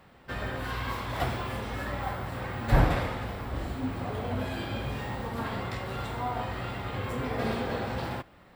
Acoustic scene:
cafe